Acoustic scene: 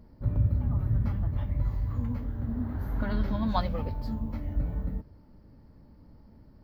car